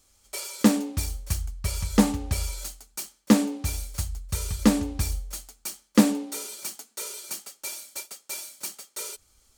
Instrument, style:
drum kit, hiphop